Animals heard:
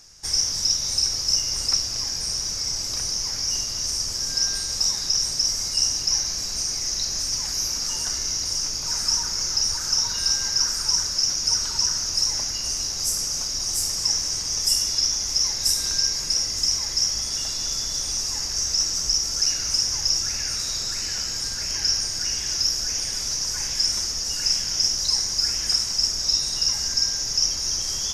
Barred Forest-Falcon, Dusky-throated Antshrike, Hauxwell's Thrush, Screaming Piha, Thrush-like Wren